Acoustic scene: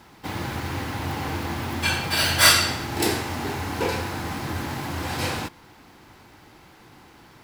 restaurant